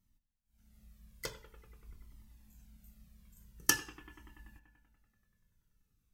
light switch being flicked on and off
flick, light, switch